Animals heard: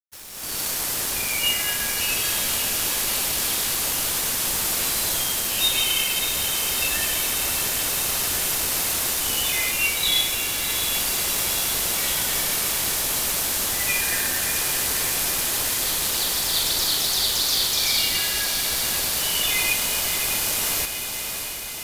Black-throated Green Warbler, Ovenbird, Wood Thrush